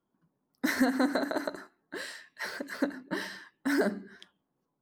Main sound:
laughter